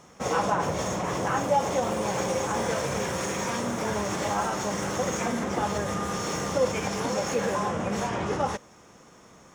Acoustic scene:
subway